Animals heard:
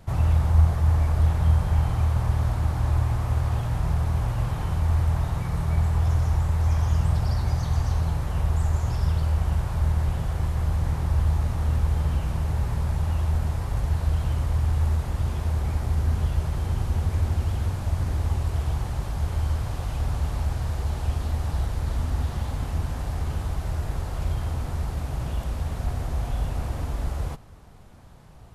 Ovenbird